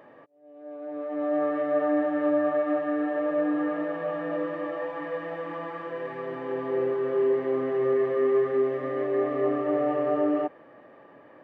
a little and very simple music that represents a event, achieve or discovery
achieve, discovery